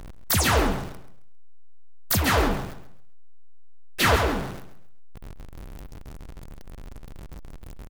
Sounds of shots from sci-fi weapons. Synthesis on the Sytrus synthesizer Subsequent multi-stage processing and combination of layers. Enjoy it. If it does not bother you, share links to your work where this sound was used.